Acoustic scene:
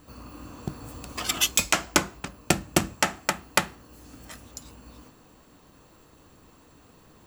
kitchen